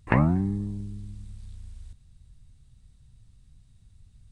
experimenting with a broken guitar string. a low, bass-like, slightly warbling note.
broken, note, squirrelly, low, string, warble, plucked, experimental, bass, pluck, guitar